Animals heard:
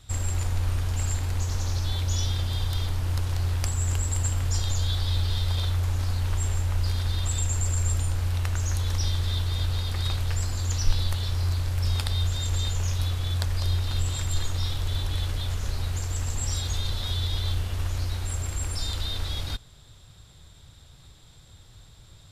Black-capped Chickadee, Common Yellowthroat